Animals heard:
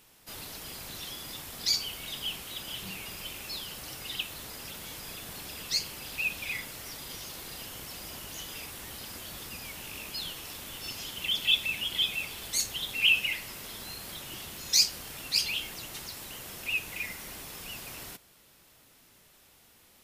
Common Bulbul